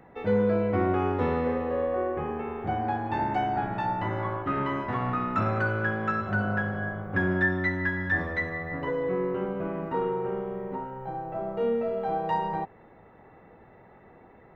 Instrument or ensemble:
solo piano